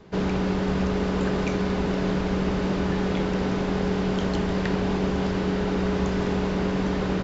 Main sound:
pump